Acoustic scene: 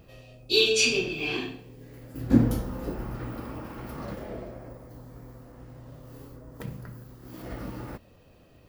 elevator